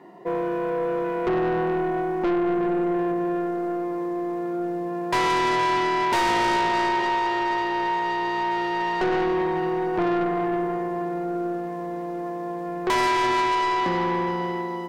Circuit 7 - Keys 2
Synth Loop
124 BPM
Key of F Minor
lofi, psychedelic, loop, bass, industrial, oregon, electronic, synth, downtempo, experimental, synthesizer, evolving, noise, sample, portland, ambient, processed, hardware, music, percussion, dark, dance, analog, beat, digital, electronica